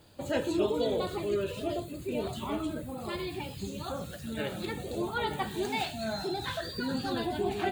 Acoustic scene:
park